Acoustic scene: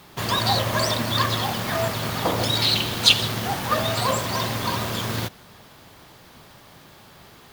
park